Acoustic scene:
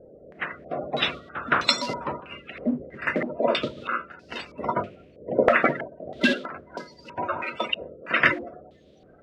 kitchen